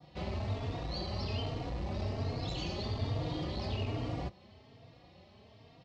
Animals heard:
American Goldfinch, Black-capped Chickadee, Eastern Wood-Pewee, Red-eyed Vireo